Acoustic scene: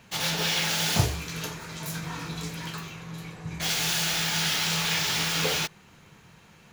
restroom